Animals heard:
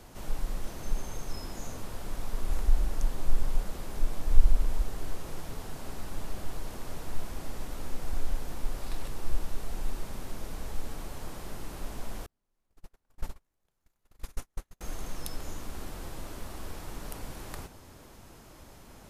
Black-throated Green Warbler